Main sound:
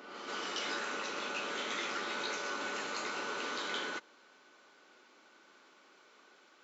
pump